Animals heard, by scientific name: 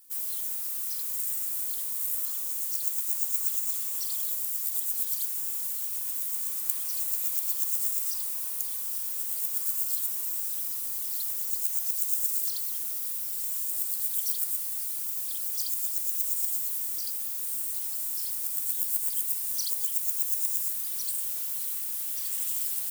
Pseudochorthippus parallelus